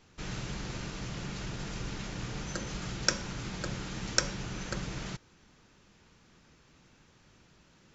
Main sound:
valve